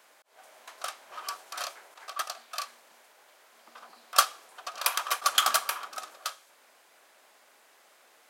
Plastic Shutter
This was simply a recording of my plastic air vent rattling in the kitchen. I cleaned up the recoding using Pro Tools. Enjoy :)